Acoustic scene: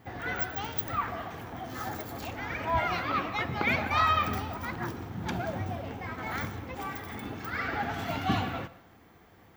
residential area